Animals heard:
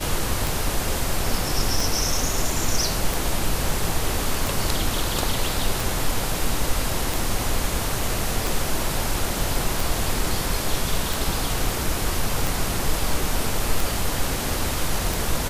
Northern Parula, Northern Waterthrush